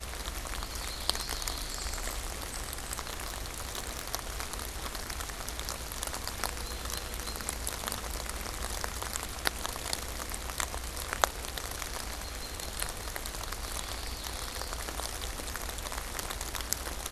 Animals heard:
Common Yellowthroat, unidentified bird